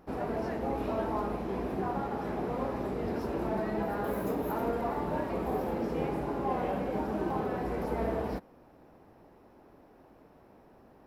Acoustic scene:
crowded indoor